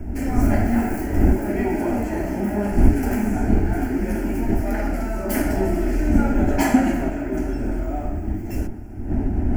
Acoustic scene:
crowded indoor